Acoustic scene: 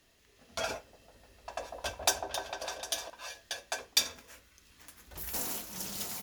kitchen